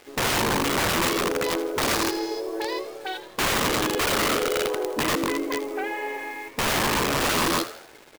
Beach drive
A layed back casual soundtrack